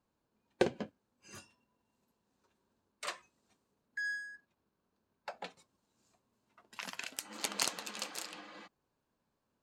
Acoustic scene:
kitchen